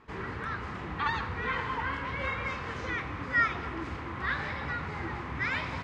Quiet evening, IJburg, Amsterdam, street noises, kids play. Recorded with a Sony PCM-D100. It is a loop.